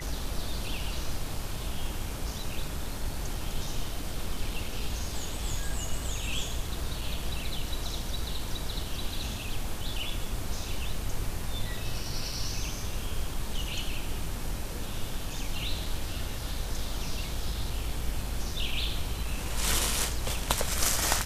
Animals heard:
Black-and-white Warbler, Black-throated Blue Warbler, Eastern Wood pewee, Ovenbird, Red-eyed Vireo, Wood Thrush